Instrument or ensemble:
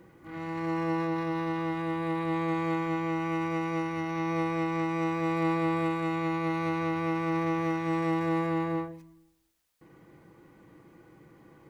cello